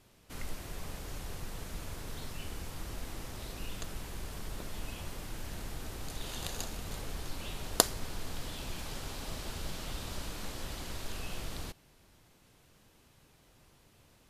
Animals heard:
Red-eyed Vireo